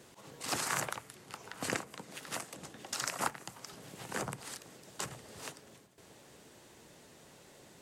pisar monton papeles
step, paper